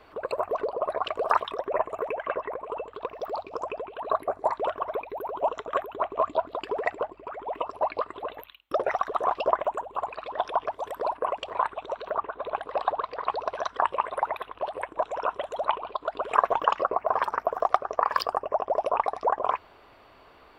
bubbles thru straw
thru, bubbles